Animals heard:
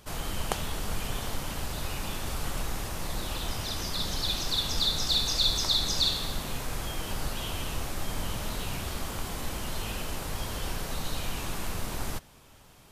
Ovenbird, Red-eyed Vireo